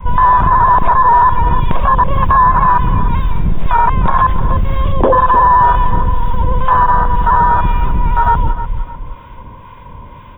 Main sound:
mosquito